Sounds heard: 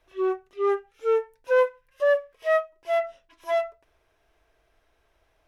wind instrument and woodwind instrument, musical instrument, music